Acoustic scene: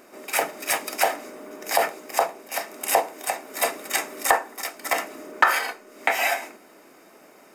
kitchen